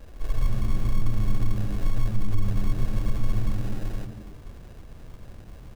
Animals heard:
Blackburnian Warbler, Brown Creeper